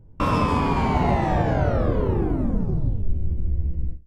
Cutting Power
To make the effect, I cut out the one part then fade out. Sounds like that one sound when the power has been cut in FHFIF Remix.
243170, cut, down, outage, power, powercut, power-outage, shut, shut-down